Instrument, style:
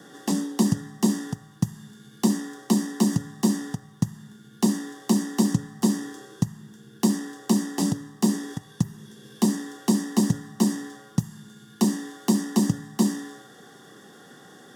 drum kit, rock